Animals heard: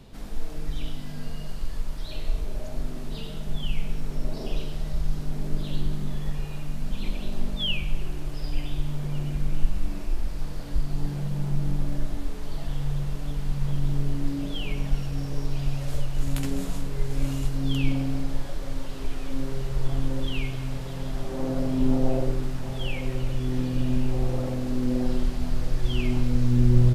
Black-capped Chickadee, Red-eyed Vireo, Veery, Wood Thrush